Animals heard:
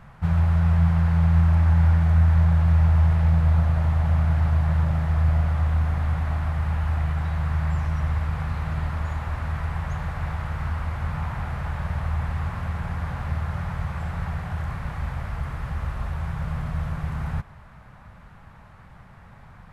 unidentified bird